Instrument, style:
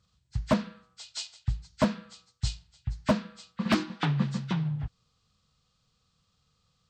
drum kit, rock